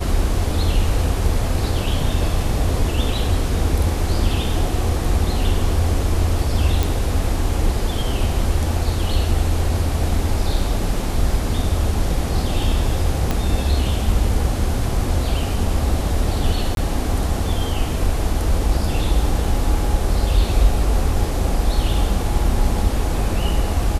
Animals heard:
Red-eyed Vireo